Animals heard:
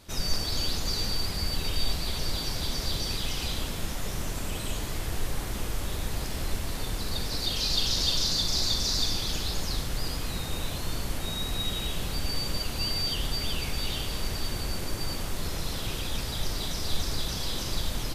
Blackburnian Warbler, Chestnut-sided Warbler, Eastern Wood pewee, Ovenbird, Red-eyed Vireo, Scarlet Tanager, White-throated Sparrow